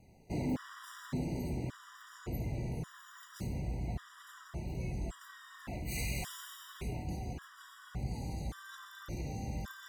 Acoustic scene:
street